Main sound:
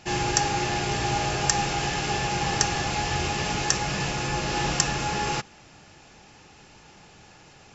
valve